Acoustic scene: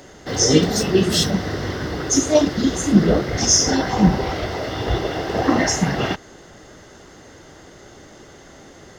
subway